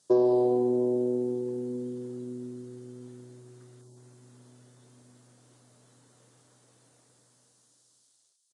single string plucked medium-loud with finger, allowed to decay. this is string 7 of 23, pitch B2 (124 Hz).
acoustic, flickr, guzheng, kayageum, kayagum, koto, pluck, string, zheng, zither